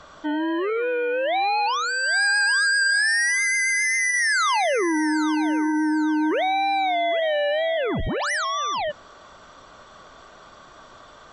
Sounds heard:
musical instrument, music